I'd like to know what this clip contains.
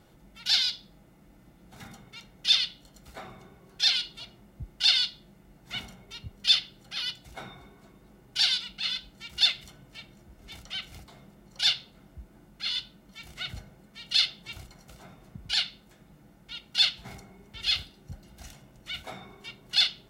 Bird cage
Two zebra finches flying around their cage and making noises. Captured with a dynamic microphone from a short distance outside the cage. Unfortunately there is some background airflow noise from my computer. Low-cutted at 50Hz.
bird, birds, zebra-finch